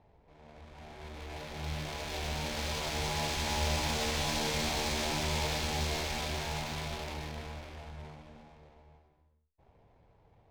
Buzzsaw Addiction
Noisy Pad sound, similar to that of a saw.
pad, single-hit, edison